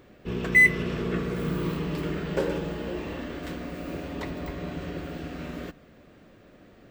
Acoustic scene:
kitchen